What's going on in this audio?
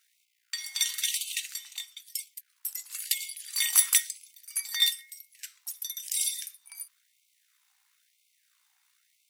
Rain vidrio
glasses, falling, glass